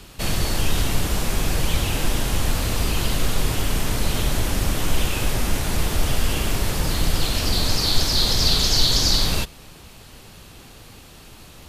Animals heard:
Black-throated Green Warbler, Ovenbird, Red-eyed Vireo